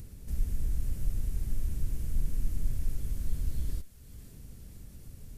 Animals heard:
Ovenbird